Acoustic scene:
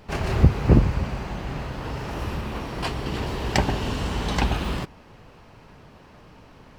street